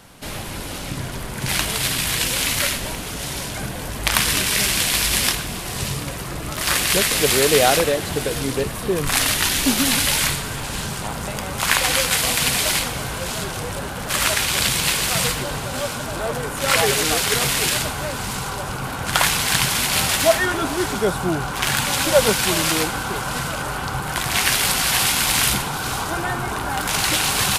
130926-005 Leicester Square Fountain
Sept 2013 recording of traffic at Leicester Square Fountain, London.
Part of an architectural student project investigating the city.
chatting, London, water